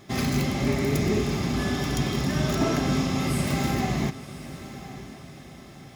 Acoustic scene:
cafe